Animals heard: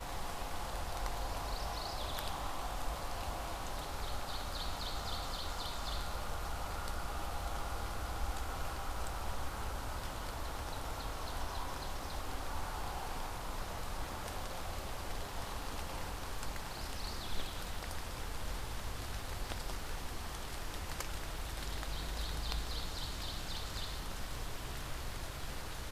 Mourning Warbler, Ovenbird